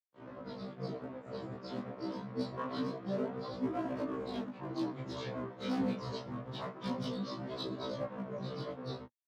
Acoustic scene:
park